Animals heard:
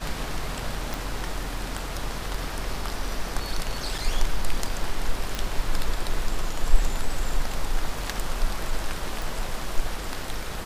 Black-throated Green Warbler, Blackburnian Warbler